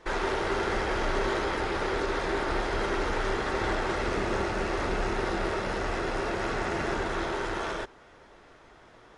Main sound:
bicycle